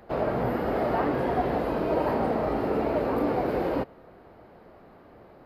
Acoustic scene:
crowded indoor